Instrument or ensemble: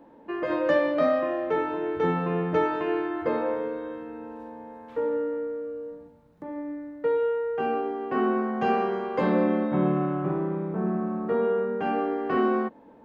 solo piano